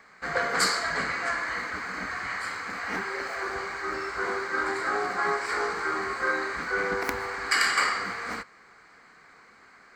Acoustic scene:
cafe